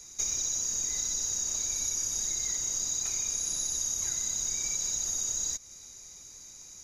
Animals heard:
Barred Forest-Falcon, Hauxwell's Thrush